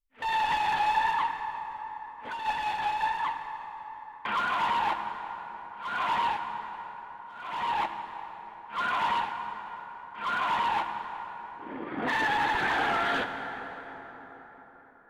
Car applying breaks at high speed. 11 Sounds. If you can make a million bucks off it, awesome!
brakes, breaks, car, engine, rev, revving, screech, screeching, stop